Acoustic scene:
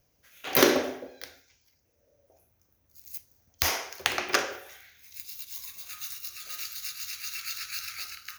restroom